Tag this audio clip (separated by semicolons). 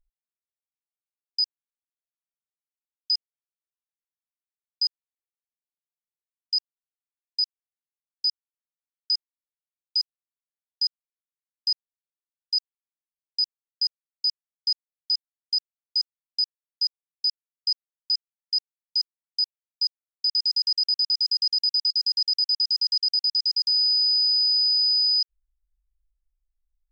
beeping; synth; effect; biep; FX; countdown